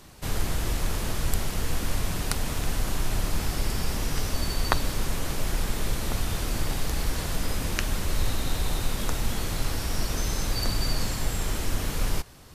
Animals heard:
Black-throated Green Warbler, Golden-crowned Kinglet, Winter Wren